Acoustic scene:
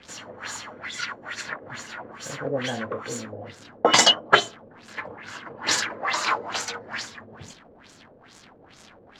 kitchen